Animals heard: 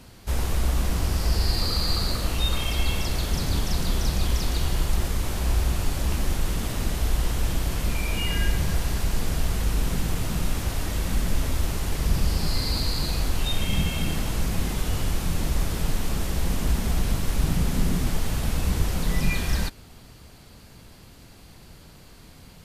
Ovenbird, Pine Warbler, Wood Thrush